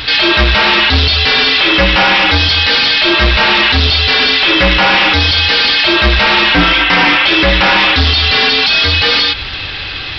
Random Sounds Breakbeat Loop
sounds, effected, breakbeat